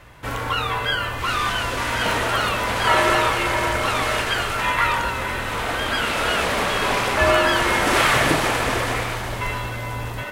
20061014.impossible.mix
seagulls, flickr, subreal, britain, seawaves, spain, mix, bells, field-recording, sevilla, ocean, birds